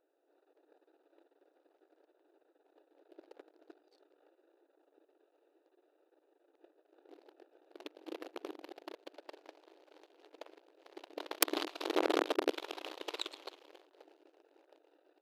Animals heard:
Eurasian Skylark, Hawaii Amakihi